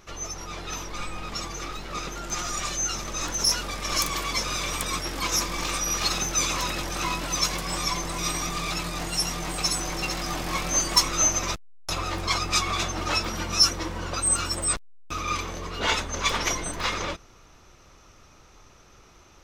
BULLDOZER SMALL CU
A Small but obnoxious Caterpillar bulldozer levelling a road. Mono sennhieser 416. Used for tank passing close up or use your imagination.